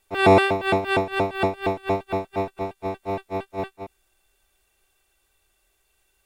ADSR G Low 05
Part of my sampled Casio VL-Tone VL-1 collectionADSR programed Bass in G higher octave alternate arp